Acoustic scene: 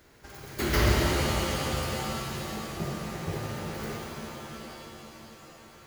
elevator